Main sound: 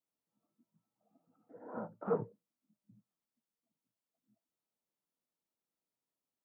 sneeze